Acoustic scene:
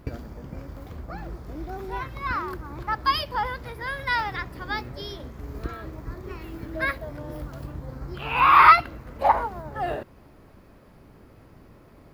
park